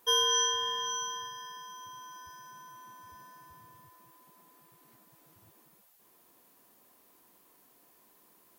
Soft wrench hit A#3
Recorded with DPA 4021.
A chrome wrench/spanner tuned to a A#3.
ring, percussive, Wrench, spanner, tonal, harmonics, hit, dissonant, high, metal, chrome